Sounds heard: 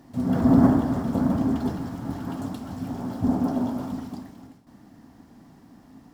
thunder, rain, thunderstorm, water